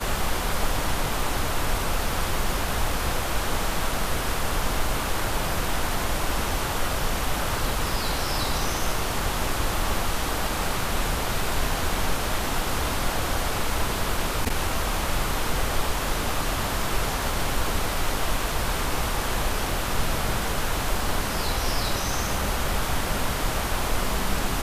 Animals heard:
Black-throated Blue Warbler